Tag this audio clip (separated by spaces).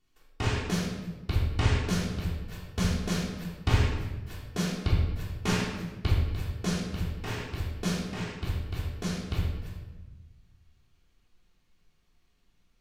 glitch percussive Alesis